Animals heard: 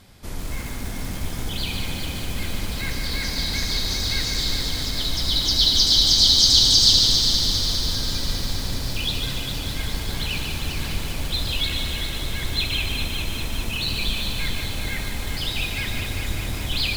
Ovenbird, Red-eyed Vireo, White-breasted Nuthatch